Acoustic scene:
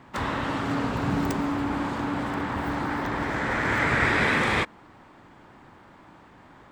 street